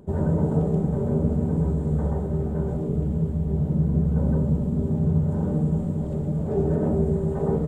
GGB A0207 suspender SE01SW
Contact mic recording of the Golden Gate Bridge in San Francisco, CA, USA at the southeast approach, suspender #1. Recorded October 18, 2009 using a Sony PCM-D50 recorder with Schertler DYN-E-SET wired mic.
contact-mic, Golden-Gate-Bridge, DYN-E-SET, contact-microphone, Schertler, steel, wikiGong